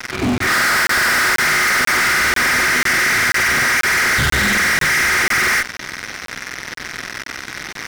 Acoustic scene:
restroom